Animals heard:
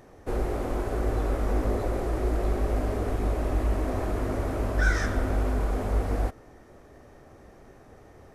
American Crow